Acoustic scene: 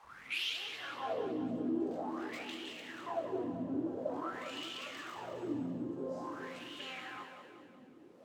restaurant